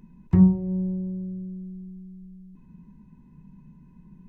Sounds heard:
bowed string instrument, musical instrument, music